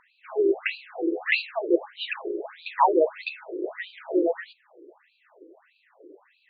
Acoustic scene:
restaurant